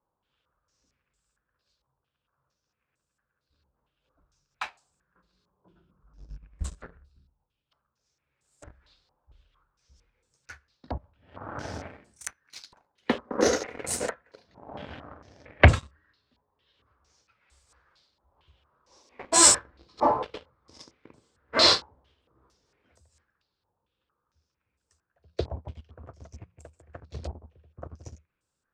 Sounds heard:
door open close, footsteps, keyboard typing, keychain, light switch, wardrobe drawer open close